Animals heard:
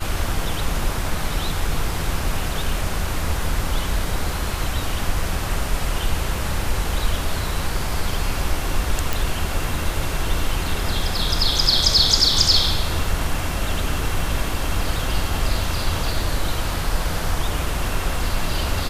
Ovenbird, Red-eyed Vireo, White-breasted Nuthatch